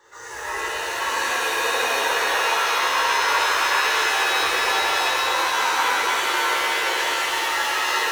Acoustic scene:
restaurant